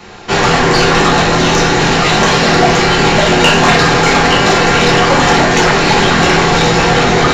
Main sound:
pump